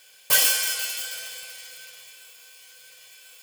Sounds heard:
hi-hat, cymbal, percussion, musical instrument, music